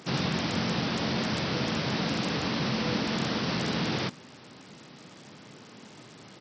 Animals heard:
Dark-eyed Junco